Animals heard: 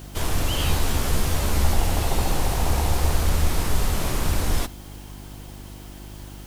Black-throated Green Warbler, Pileated Woodpecker, Scarlet Tanager